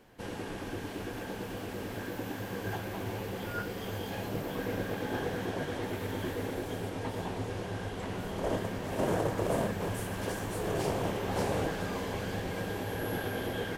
between two train carriages, recorded with the xy microphone of the zoom h2n